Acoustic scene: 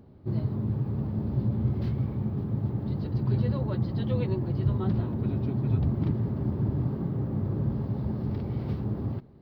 car